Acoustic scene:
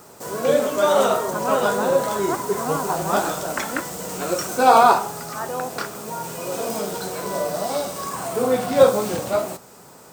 restaurant